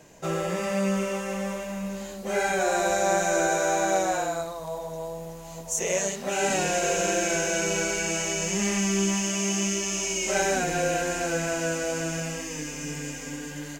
ME3 Vocals
A collection of samples/loops intended for personal and commercial music production. All compositions where written and performed by Chris S. Bacon on Home Sick Recordings. Take things, shake things, make things.
loops, beat, rock, Indie-folk, drums, whistle, bass, synth, acapella, harmony, free, voice, acoustic-guitar, guitar, percussion, vocal-loops, melody, Folk, indie, loop, drum-beat, original-music, looping, sounds, piano, samples